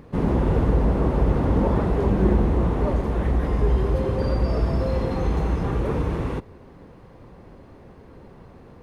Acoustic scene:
subway